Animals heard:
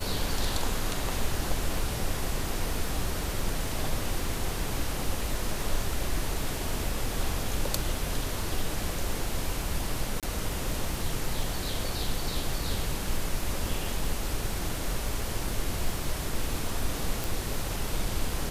Ovenbird, Red-eyed Vireo